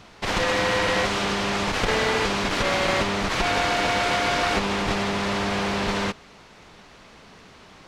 AT&T Cordless Phone dtmf AM Radio
Electro-magnetic interference from an AT&T; cordless phone handset CL82301 when held near the internal Ferrite antenna on the back right of a 13-year-old boombox set to the bottom end of the AM broadcast band. Recorded with Goldwave from line-in.
The recording starts with tones from the phone on standby near the radio. You hear a series of nearly pure tones. The phone comes on and you hear a distorted dial tone. Then you hear distorted dtmf tones 1 through 0, then a ring. I disconnect and the phone continues sending to the base for a few seconds so you just hear a hum, then the idle tones are heard. For some reason the tones are at a different pitch and speed on different days or at different times of the day.
am-radio, beep, buzz, cordless-phone, dial-tone, digital, distorted, dtmf, electro-magnetic, electronic, EMF, EMI, glitch, hum, interference, noise, pulse, radio-interference, t, tones